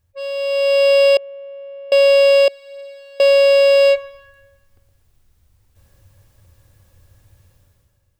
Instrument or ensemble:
accordion